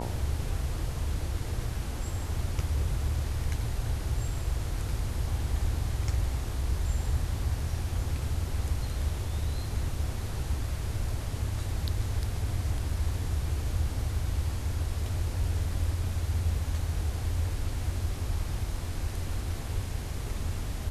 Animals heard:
Eastern Wood-Pewee